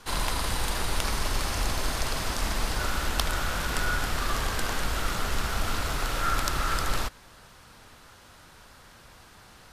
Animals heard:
American Crow, Red Squirrel